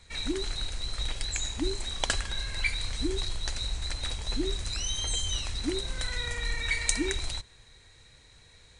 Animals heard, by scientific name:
Adenomera diptyx, Leptodactylus labyrinthicus, Physalaemus albonotatus